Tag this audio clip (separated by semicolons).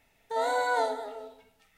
ooo; stephanie; vocal